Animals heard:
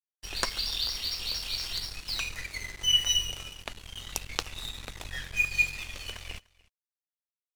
Hawaii Amakihi, Iiwi